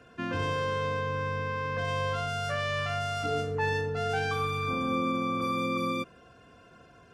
A melancholic but rhythmic theme that heavily features keyboard.